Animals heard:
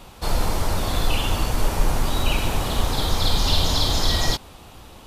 Ovenbird, Red-eyed Vireo, Winter Wren